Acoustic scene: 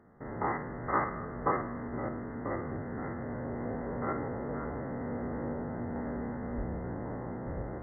residential area